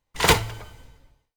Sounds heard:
telephone, alarm